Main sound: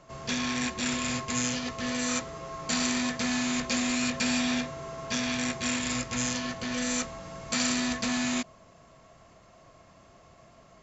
slide rail